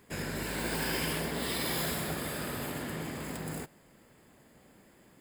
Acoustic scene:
street